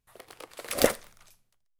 Police 357 Pistol Unholster
Recording foley is great. I'm still rather new to it but I really like doing it. Here's a holster foley I recorded with H4N Pro in my room with a cowboy holster and a 357. Hope you enjoy.
Cowboy, Gun, Firearm, Holster, Weapon, Pistol, Unholster, Leather